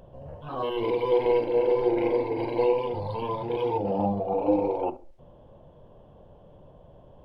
Toilet monster or something
Some guy or creature roaring.
I recorded this track for a cartoon show, but i scrapped it and tried a similar approach, cause this one sounded too much like a monster sitting in the sewers.
creature, liquid, man, monster, toilet